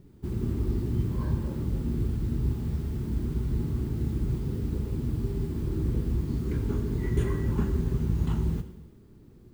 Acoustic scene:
residential area